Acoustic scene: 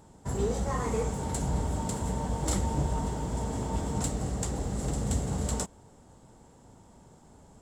subway